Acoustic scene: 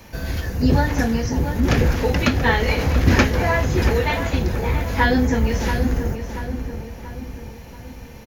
bus